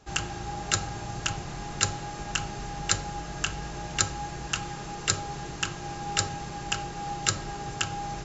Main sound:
valve